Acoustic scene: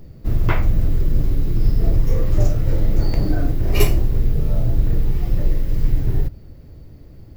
elevator